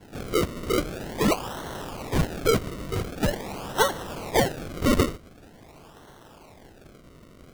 dogs barking
Walking my dogs in a big field with dogs from the area barking.
bark, barking, dogs, field, field-recording, outside, walk